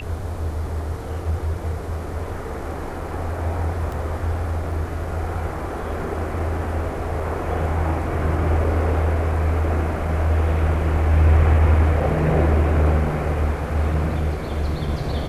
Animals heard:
Ovenbird